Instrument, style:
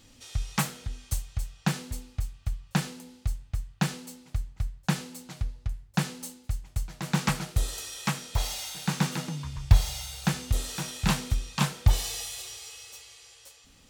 drum kit, rock